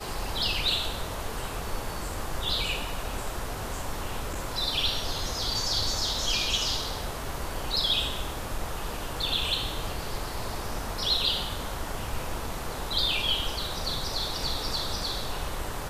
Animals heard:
Black-throated Blue Warbler, Black-throated Green Warbler, Ovenbird, Red-eyed Vireo